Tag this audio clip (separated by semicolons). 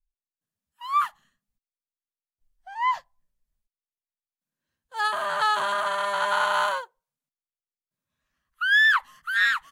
adpp; cry; fear; Female; grief; pain; panic; scream; shout; woman; yell